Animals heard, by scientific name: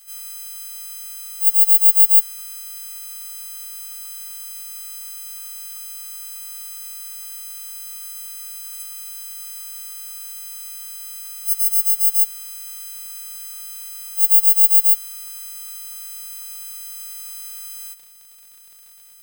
Modestana ebneri